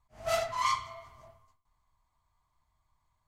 Squeaking Metal Closet Door in Basement 3
Opening and closing a metallic closet to make a painfully squeaking sound. Recorded in stereo with Zoom H4 and Rode NT4.
aching, basement, close, closing, door, gate, horror, iron, metal, metallic, open, opening, painful, portal, room, squeaking, squeaks, squeaky, squealing, squeals, terror